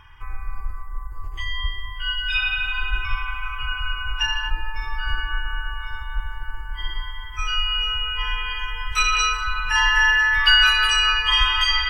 Wind Chimes
Used as a background noise that fills the space. Calming relaxing effect.